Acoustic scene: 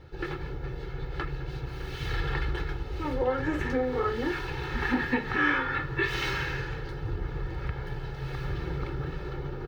elevator